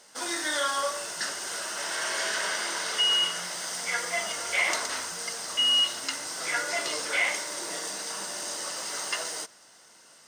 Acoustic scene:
restaurant